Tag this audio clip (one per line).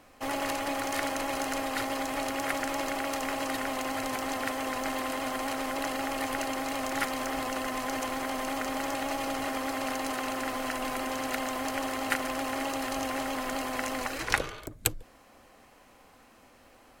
recorder
Foley
technology
eject
player
recording